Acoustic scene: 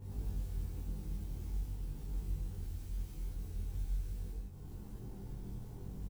car